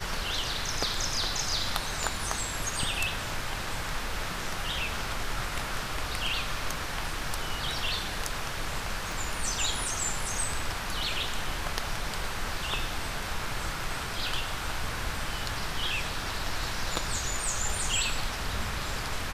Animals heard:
Blackburnian Warbler, Ovenbird, Red-eyed Vireo, Unknown